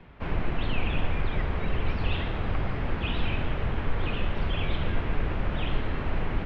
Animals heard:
Blue-headed Vireo, Red-eyed Vireo